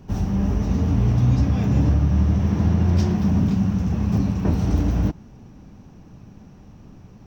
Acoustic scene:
bus